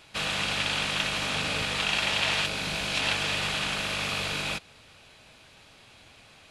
This is the sound of an under-counter fridge freezer... perhaps, er, freezing something.
Freezer, Whir